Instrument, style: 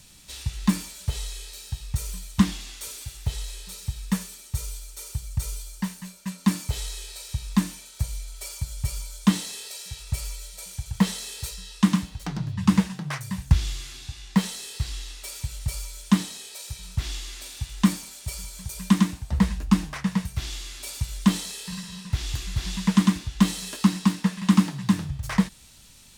drum kit, hiphop